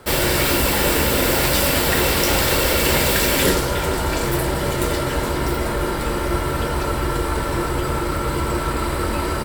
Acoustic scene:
restroom